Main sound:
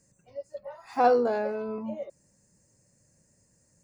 cough